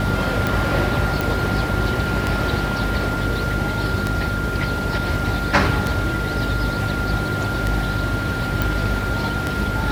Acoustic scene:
residential area